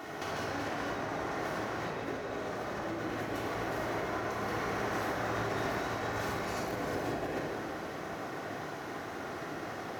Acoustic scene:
subway station